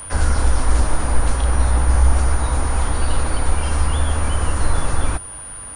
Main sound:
bird chirp